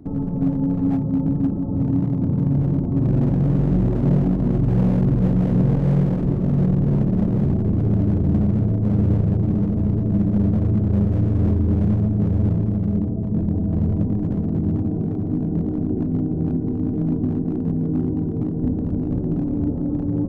DEPTHS OF HELL'S SOUND BY KRIS KLAVENES
hope u lie it did it on keyboard on ableton live :D
creepy, depths-of-hell, dramatic, haunted, nightmare, old, sinister, sound, spooky, terrifying, terror